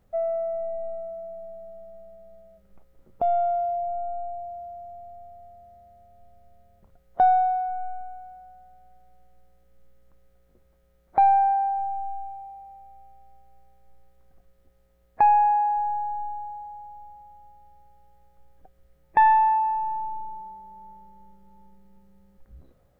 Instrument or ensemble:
electric guitar